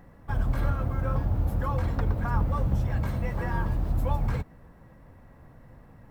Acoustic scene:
car